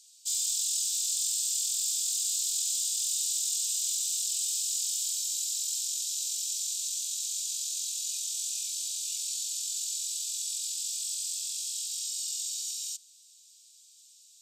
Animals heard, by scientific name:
Neotibicen lyricen